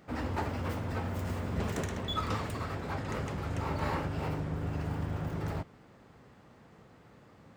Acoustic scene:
bus